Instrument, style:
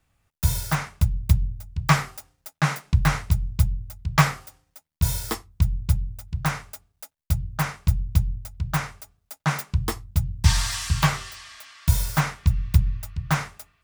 drum kit, rock